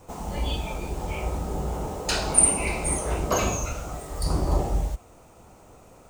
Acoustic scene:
elevator